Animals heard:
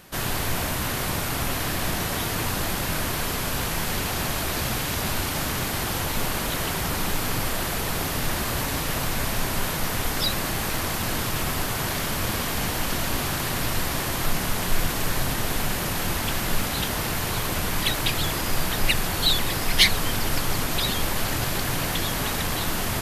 Gray-crowned Rosy-Finch